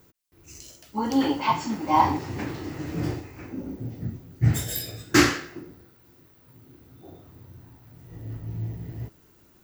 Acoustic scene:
elevator